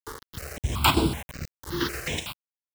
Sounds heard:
wardrobe drawer open close